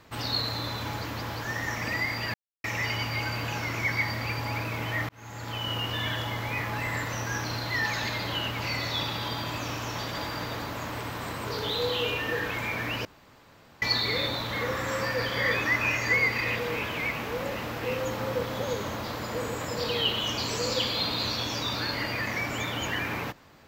Spring in German Woods
Spring-Ambience in German Woods.